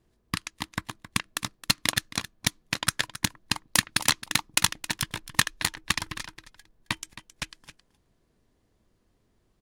En Drink Tapping
Tapping the sides of an aluminum can.
soda, aluminum, pop, tapping